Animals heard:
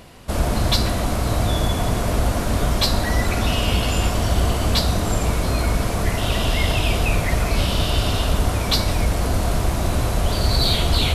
Red-winged Blackbird